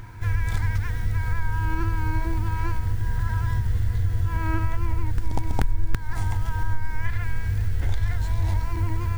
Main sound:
mosquito